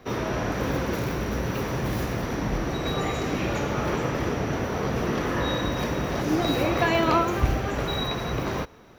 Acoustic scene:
subway station